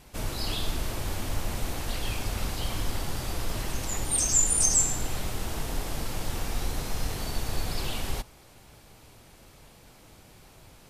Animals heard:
Black-throated Green Warbler, Blackburnian Warbler, Ovenbird, Red-eyed Vireo